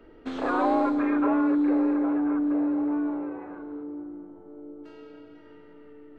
coma cluster [extract 2]
Strange voices and eerie sounds, guitars, flutes. An extract from Coma Cluster, an ongoing project. Part of my Strange and Sci-fi pack which aims to provide sounds for use as backgrounds to music, film, animation, or even games.